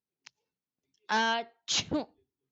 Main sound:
sneeze